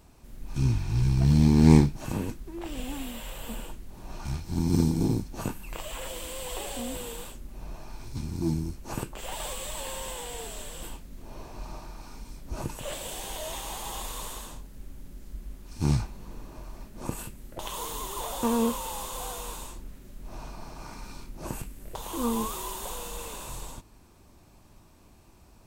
Snoring , snoring with stuffy nose
Snoring Sound Effect with stuffy nose.
You are welcome to use this sound effect.
You can check out more of my sound effects by